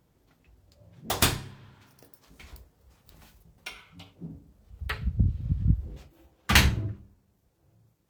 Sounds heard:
door open close, wardrobe drawer open close